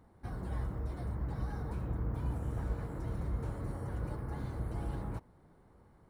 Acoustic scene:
car